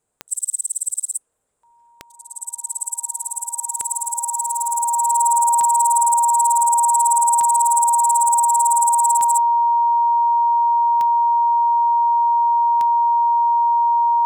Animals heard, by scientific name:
Tettigonia cantans